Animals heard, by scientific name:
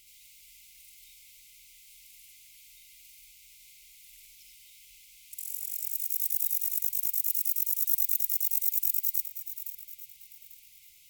Bicolorana bicolor